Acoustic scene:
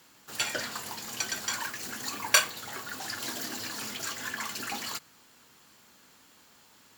kitchen